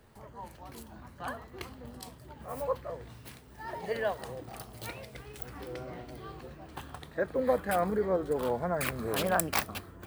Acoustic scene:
park